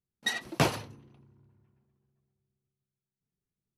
Tool-case - Drawer open tight squeak
A drawer pulled open and it squeaks.